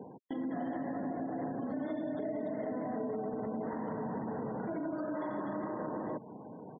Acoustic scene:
subway station